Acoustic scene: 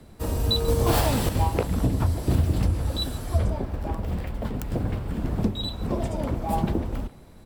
bus